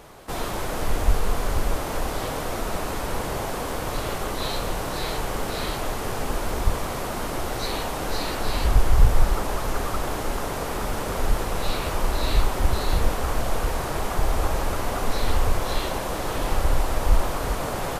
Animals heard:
Steller's Jay